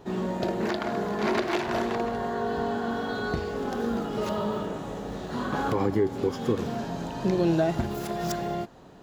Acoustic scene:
cafe